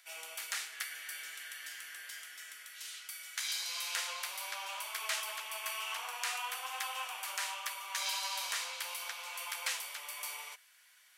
intriguing mix of Gregorian chant and rock.
Made and recorded with Garageband. Gregorian chanting = apple loops, edited with WavePad, all on a Mac Pro.